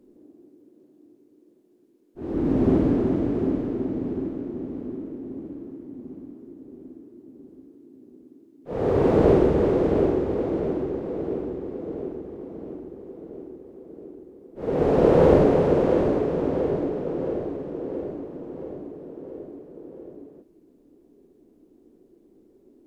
Whoosh Epic
This sound reminds me of a Radiohead - Kid A sound effect. Could be used for some whoosh, or desolate planet.
woosh, radiohead, wind, breeze, swoosh, air, epic, planet, space, kid, a, desolate, whoosh, desert, swish, sound, mars, blowing